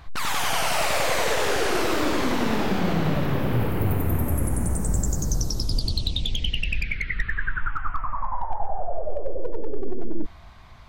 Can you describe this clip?
Energy Release
I made this sound in Ableton Live 9. You can make it whatever you like. Right now it sounds like a big energy weapon powering down.
fire, decompress, energy, weapon, gun, shoot, release, cooldown